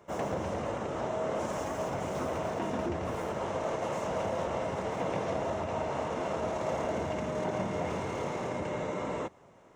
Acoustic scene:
subway